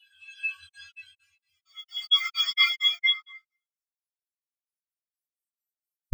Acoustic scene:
kitchen